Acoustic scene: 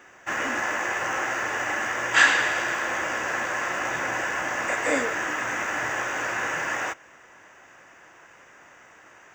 subway